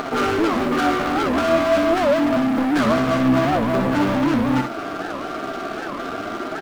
This is electric guitar sketch. Recorded with Cubase using delay and tremolo guitar effects.
130-bpm
size: 4\4
tonality: Em
130-bpm, chord, delay, echo, electric-guitar, guitar, guitar-loop, guitar-riff, instrumental, music, quickly, riff, rock, trem, tremolo